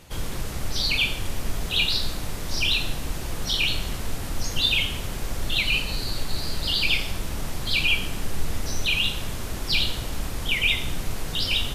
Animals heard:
Black-throated Blue Warbler, Red-eyed Vireo